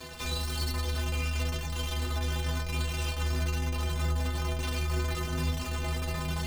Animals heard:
Eastern Wood pewee, Red-eyed Vireo, Scarlet Tanager